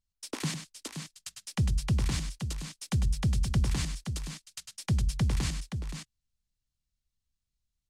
Some nasty wobble basses I've made myself. So thanks and enjoy!